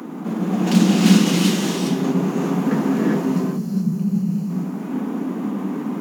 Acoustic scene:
bus